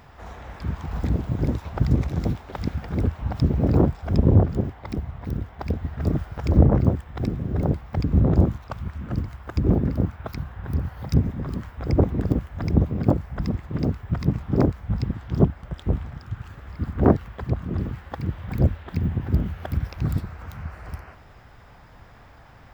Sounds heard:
footsteps